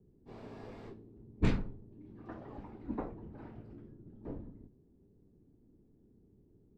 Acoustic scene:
kitchen